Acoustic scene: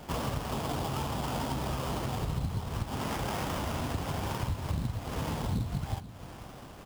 residential area